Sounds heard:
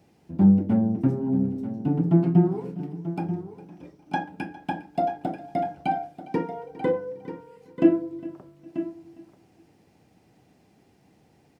bowed string instrument, musical instrument, music